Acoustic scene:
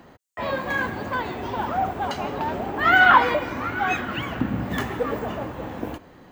residential area